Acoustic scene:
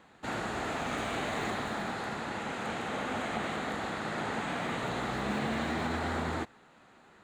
street